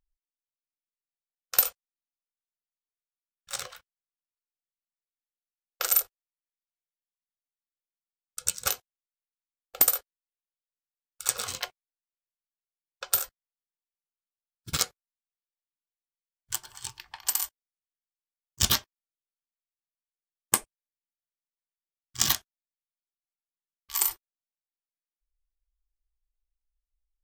Münzen - Münze legen und aufheben, Steinboden
Putting down a coin onto a stone floor, picking up a coin from a stone floor
putting-down, picking-up, coin, field-recording, floor